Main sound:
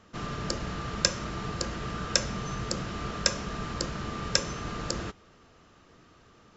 valve